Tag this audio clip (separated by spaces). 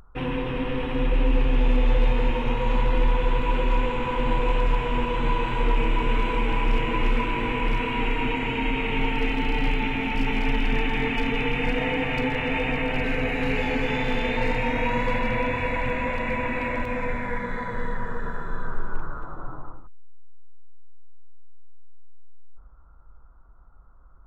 ambient horror